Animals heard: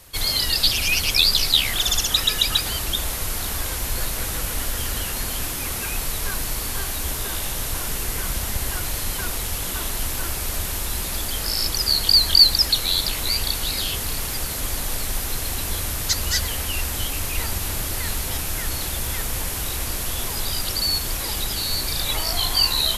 Eurasian Skylark, Hawaii Amakihi